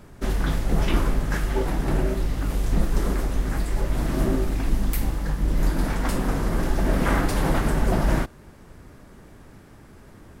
Electric dish washer